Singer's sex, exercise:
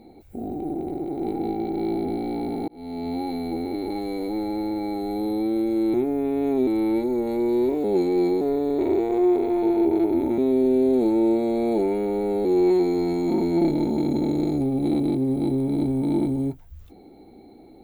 male, scales